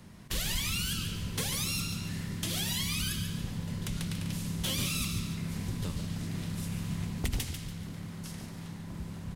session 3 LBFR Mardoché & Melvin [10]
Here are the recordings after a hunting sounds made in all the school. Trying to find the source of the sound, the place where it was recorded...
sonicsnaps, france, rennes, labinquenais